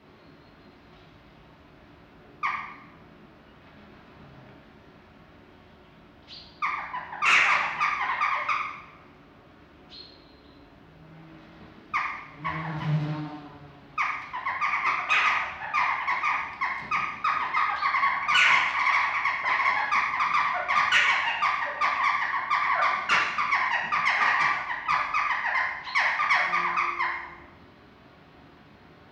Naakka, naakkaparvi / Jackdaw, a small flock of jackdaws at the ruins, some insects and small birds in the bg, autumn (Corvus monedula)
Pieni parvi naakkoja ääntelee raunioilla. Taustalla vähän muita lintuja, jokunen hyönteinen. Syksy. (Corvus monedula)
Paikka/Place: Suomi / Finland / Raasepori
Aika/Date: 24.09.1996